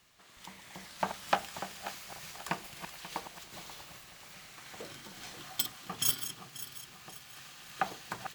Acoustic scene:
kitchen